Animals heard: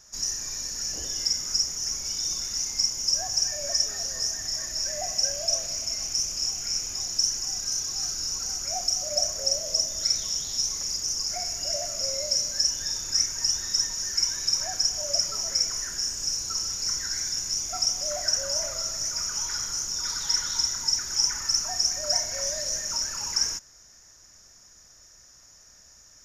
Black-tailed Trogon, Buff-breasted Wren, Dusky-capped Greenlet, Plumbeous Pigeon, Pygmy Antwren, Russet-backed Oropendola, Thrush-like Wren, White-lored Tyrannulet, Wing-barred Piprites, Yellow-margined Flycatcher, unidentified bird